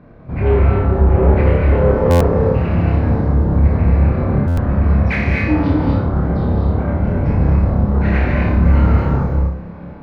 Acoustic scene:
park